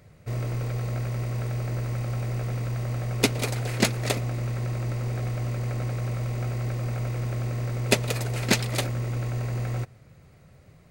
35mm SLIDE PROJECTOR
A stereo recording of a 35mm still camera slide projector. Stereo matched Oktava MC-012 cardoid capsules XY Array.